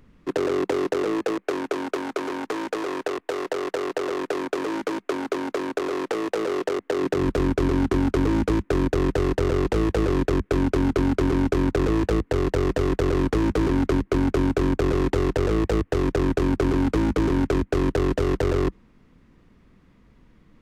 let the organ do the talking (blade style)
acid like remix of let the organ do the talking, recorded in ableton with sylenth synth
808, 909, ableton, acid, bass, bassline, electronic, groove, loop, organ, remix, sylenth, synth, synthesizer, synthsizer, technobalde